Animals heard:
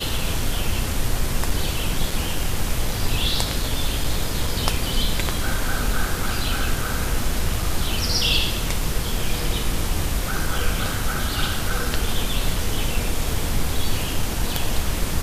American Crow, Ovenbird, Red-eyed Vireo